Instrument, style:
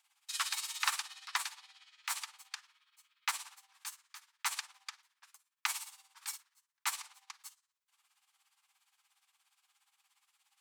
drum kit, funk